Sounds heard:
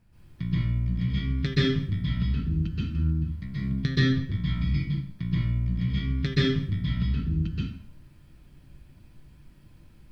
bass guitar, guitar, plucked string instrument, musical instrument, music